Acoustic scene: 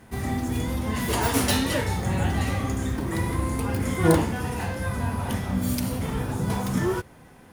restaurant